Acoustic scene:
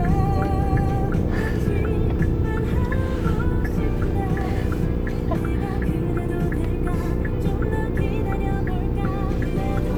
car